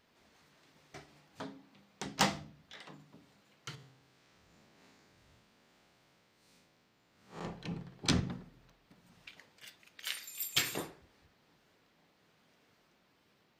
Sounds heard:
door open close, keychain